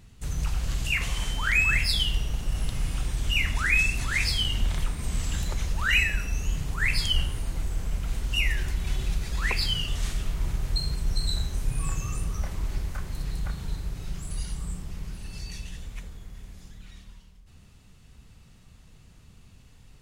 Pajaros Mazunte
I´ve recorded this birds in Mazunte,Oaxaca, México. I´ts a jungle near the beach.
It has been recorded with a M-audio digital recorder in 2011.
birds, field-recording, Rare, jungle